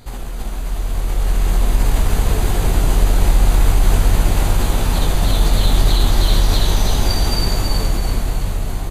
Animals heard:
Black-throated Green Warbler, Ovenbird